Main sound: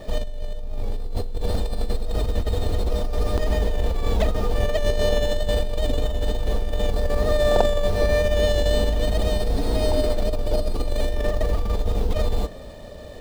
mosquito